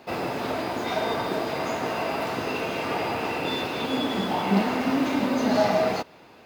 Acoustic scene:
subway station